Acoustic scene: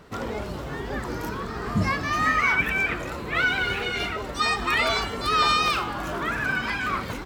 park